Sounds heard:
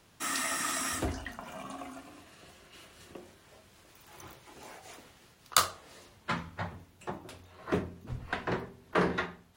door open close, light switch, running water